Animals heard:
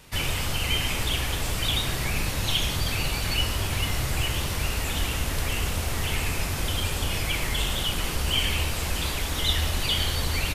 American Robin, Hermit Warbler